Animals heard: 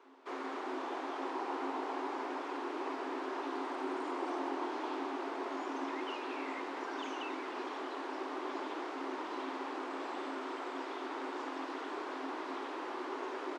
Buff-throated Saltator